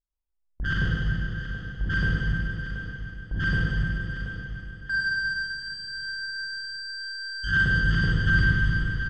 Synthesized heartbeat with heart monitor, goes from slowing to dead to fast, you should be able to cut to use the bits you want.